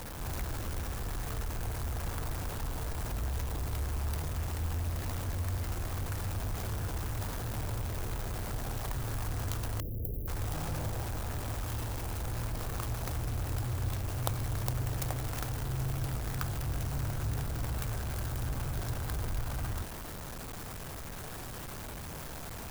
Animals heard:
Yellow-bellied Sapsucker